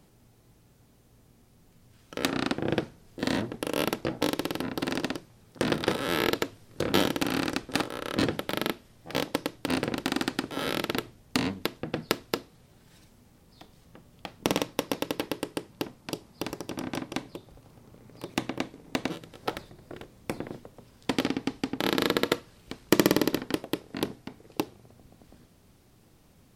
Foley, cracking floors, take-2
Foley of creaking floor boards, take 1.
I'd also love to hear/see what you make with it. Thank you for listening!
foley, creaking, boards, floor